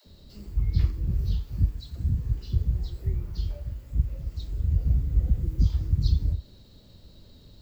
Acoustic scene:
park